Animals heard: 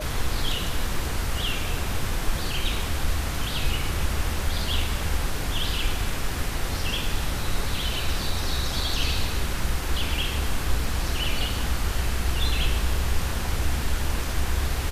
Ovenbird, Red-eyed Vireo